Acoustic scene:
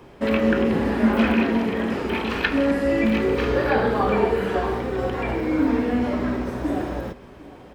cafe